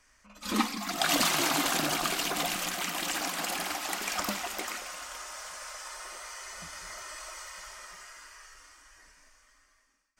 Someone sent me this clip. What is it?
Just sounds of toilet. Recorded on Blue Yeti.
toilet, bathroom, water